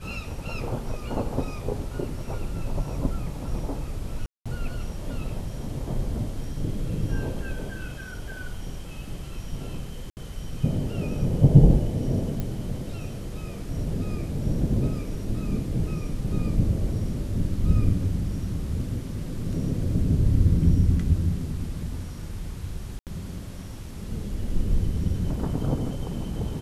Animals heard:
Brown Jay, Long-tailed Manakin